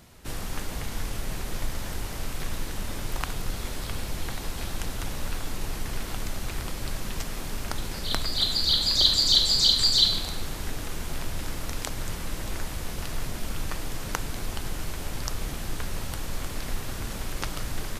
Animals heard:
Ovenbird